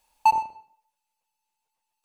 one beep
beep, 8-bit, 8bit, heartbeat, health, retro, game
8bit, health, 8-bit, game, heartbeat